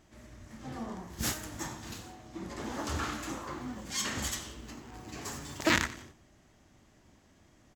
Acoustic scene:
crowded indoor